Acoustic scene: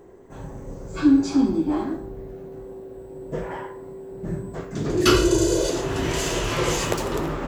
elevator